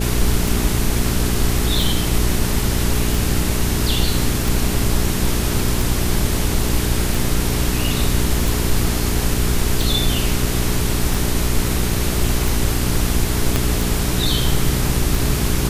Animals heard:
Blue-headed Vireo